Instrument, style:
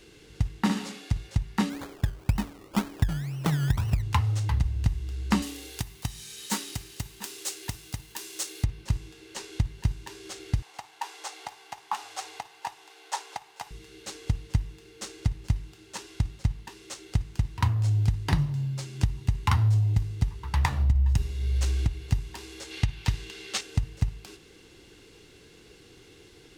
drum kit, latin